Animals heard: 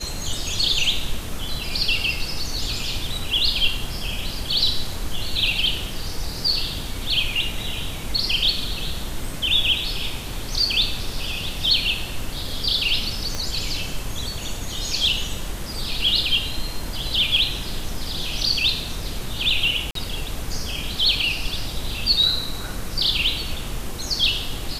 American Crow, Black-and-white Warbler, Chestnut-sided Warbler, Eastern Wood pewee, Ovenbird, Red-eyed Vireo